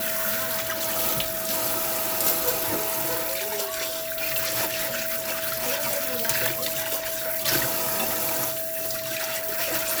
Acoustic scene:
kitchen